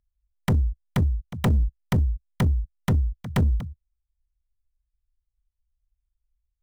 Kick Loop 2
A heavy dance kick drum loop.
[BPM: ]
[Root: ]